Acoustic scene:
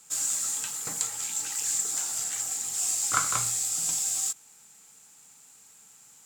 restroom